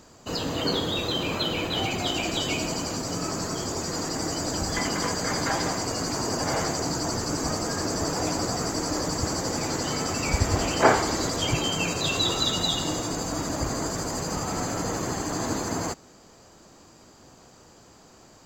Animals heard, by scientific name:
Lyristes plebejus